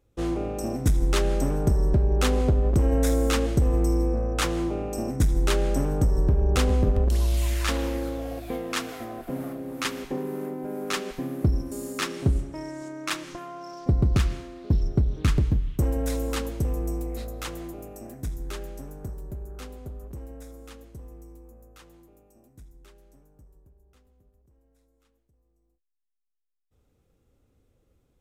Stars and Fields prod by flames360
this is a beat i made with some melodies i found from here ! enjoy .
guitar, music, instrumental, melody, song